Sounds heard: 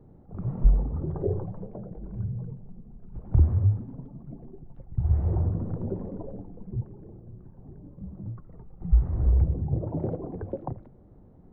ocean, water